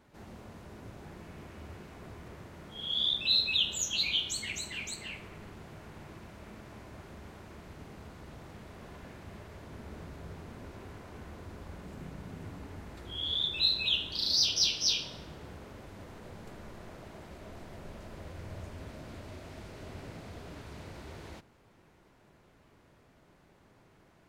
City morning bird
City Bird in Tbilisi, Sololaki 4:00 AM
Tascam DR-40x
background-sound, ambient, background, Tbilisi, early, ambience, morning, soundscape, general-noise, sound, noise, spring, ambiance